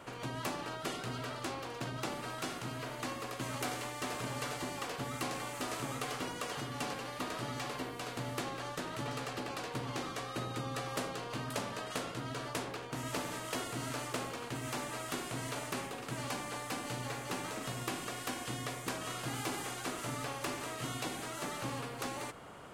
Gamalat Shiha Show
2014/11/18 - Cairo, Egypt
Egyptian Center for Culture and Art : Makan
Introduction to the show.
Applause.
ORTF Couple
Music, Egypt, Cairo, Cultural-Center, Egyptian-music, Show